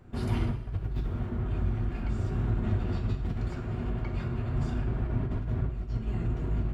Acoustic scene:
car